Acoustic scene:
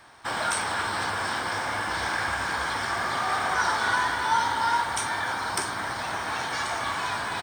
residential area